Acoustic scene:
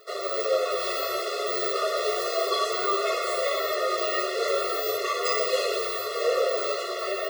cafe